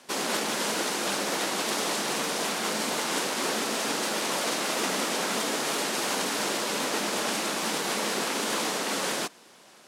Waterfall in Glacier Park, Montana, USA